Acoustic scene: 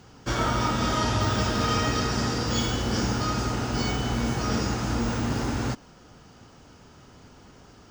cafe